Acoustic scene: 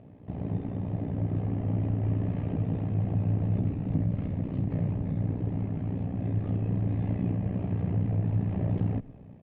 bus